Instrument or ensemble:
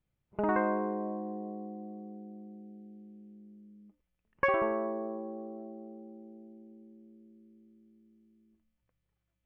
electric guitar